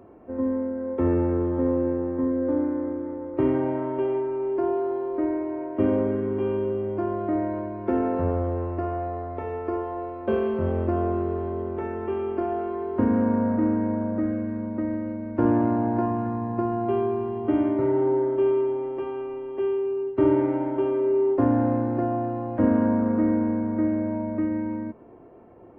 piano loop 220727
A piano loop
music, piano